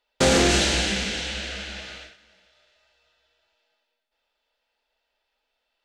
guitar and drums (1/8) 90bpm Fsus